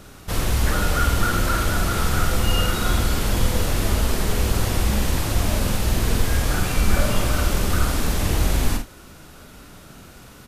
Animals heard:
American Crow, Hermit Thrush